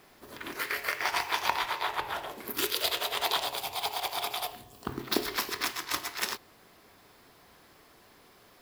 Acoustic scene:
restroom